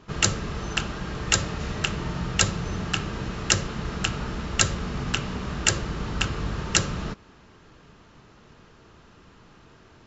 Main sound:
valve